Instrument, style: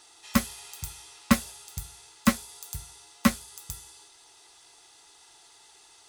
drum kit, rock